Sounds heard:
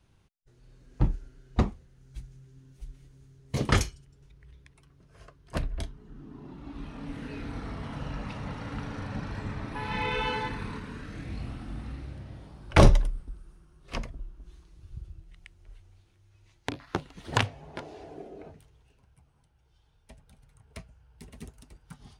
footsteps, keyboard typing, window open close